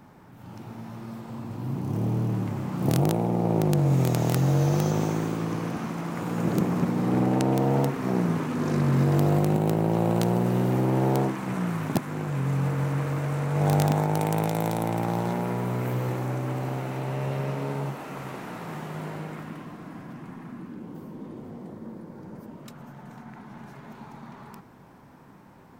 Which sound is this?
Driving by Noisy Car
Driving next to a noisy car. 3:00 PM, February 22.
Road, Busy, Street, Muffler, Speed, Driving, Car, Loud, Drive, Vehicle, Field-Recording, Noise